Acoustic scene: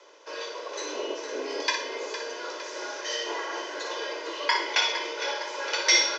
crowded indoor